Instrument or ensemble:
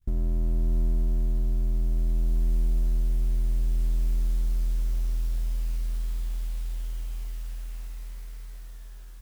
fm piano